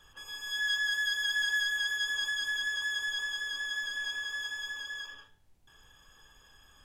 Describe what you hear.
violin arco vib G#5
violin arco vibrato
vibrato, violin